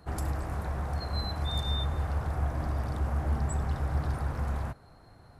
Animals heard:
Black-capped Chickadee